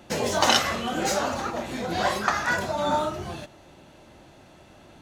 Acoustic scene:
restaurant